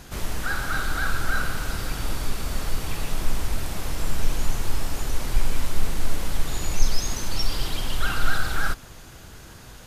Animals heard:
American Crow, Brown Creeper, Common Yellowthroat, Dark-eyed Junco, Purple Finch